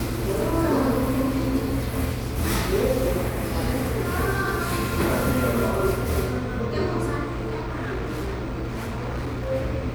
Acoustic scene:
cafe